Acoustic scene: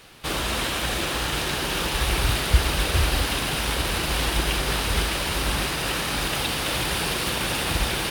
park